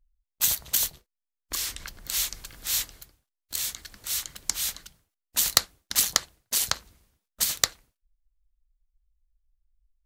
spray bottle for sunburn